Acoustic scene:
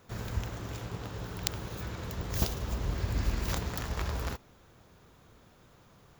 street